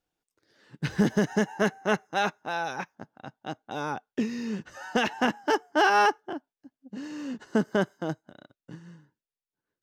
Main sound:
laughter